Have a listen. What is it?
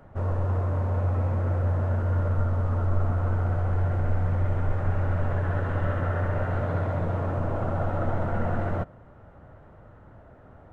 Road Train on the Tanami Track
This was recorded on a quiet, still night on the Tanami Track.